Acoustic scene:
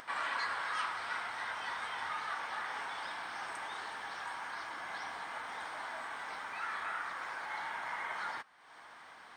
residential area